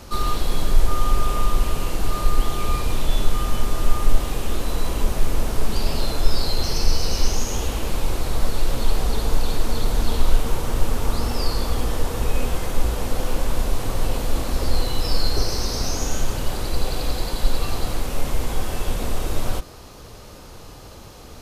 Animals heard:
Black-capped Chickadee, Black-throated Blue Warbler, Eastern Wood pewee, Hermit Thrush, Ovenbird, Pine Warbler